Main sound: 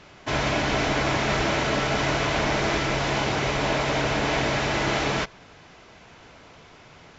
fan